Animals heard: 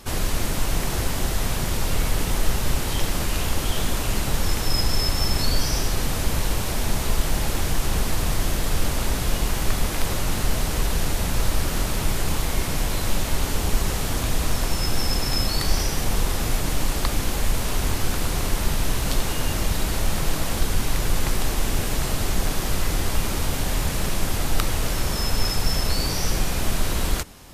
American Robin, Black-throated Green Warbler